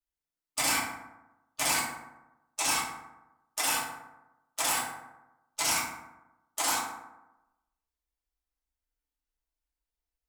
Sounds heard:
camera, mechanisms